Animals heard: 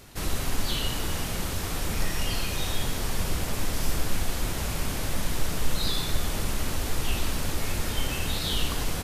Blue-headed Vireo, Hermit Thrush